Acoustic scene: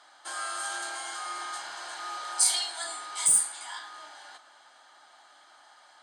subway